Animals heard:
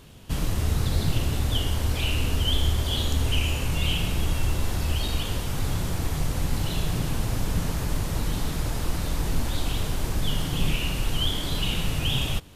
Blackburnian Warbler, Hermit Thrush, Red-eyed Vireo, Scarlet Tanager